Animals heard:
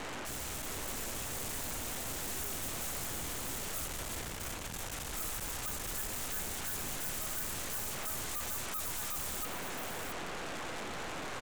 Canada Goose